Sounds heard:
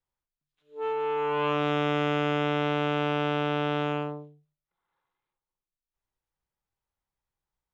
wind instrument and woodwind instrument, musical instrument, music